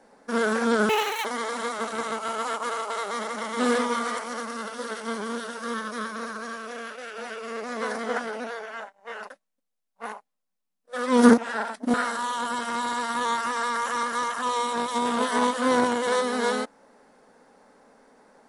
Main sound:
insect buzz